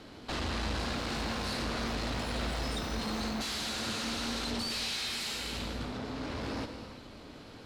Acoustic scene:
street